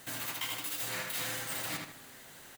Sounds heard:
cutlery dishes, running water, vacuum cleaner